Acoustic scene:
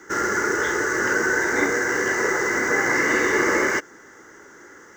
subway